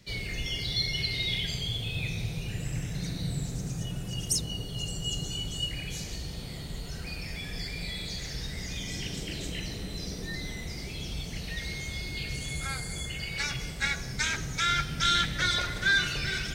2012 4 13 Red Kite
A flock of crows attacking a couple of Red Kites who are going to build a nest on an tall tree in a forest north of Cologne. Calls of the crows and the excited Kites. Marantz PMD671, Vivanco EM35 on parabolic shield.
predator-bird, birdsong, ravener, raptorial-bird, raptor, crow, kite, bird-of-prey